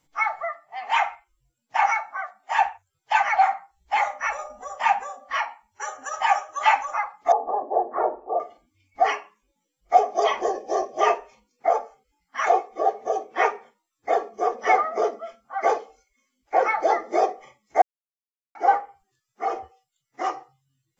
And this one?
Multiple dogs barking, recorded with zoomH6